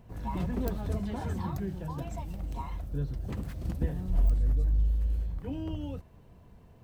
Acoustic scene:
car